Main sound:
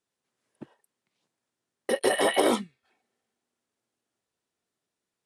throat clearing